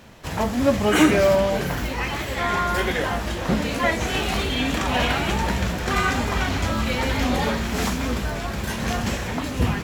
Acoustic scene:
crowded indoor